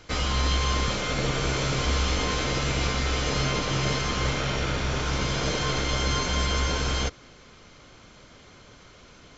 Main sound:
fan